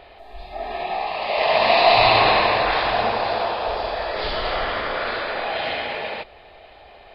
Ghostly voices, somewhat intelligible.
voices, scary, creepy, unearthly